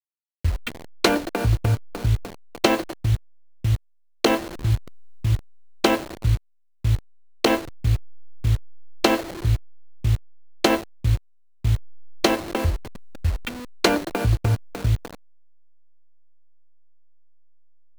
This loop was created with propellerhead reason.
Delay, Drums, Dub, Organ, Loop, Bass, Skank